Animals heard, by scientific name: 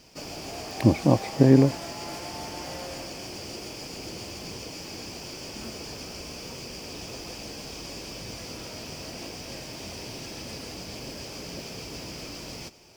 Chorthippus mollis